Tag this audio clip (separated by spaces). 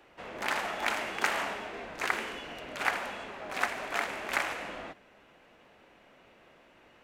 2 setembre inde 11 independencia 2021